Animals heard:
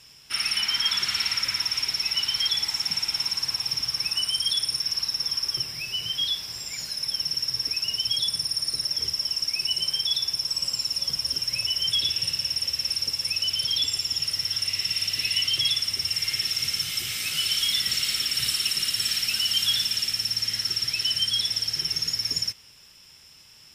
Red-backed Scrub-Robin, Red-cheeked Cordonbleu